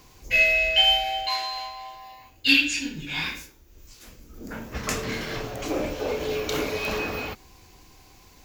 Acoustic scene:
elevator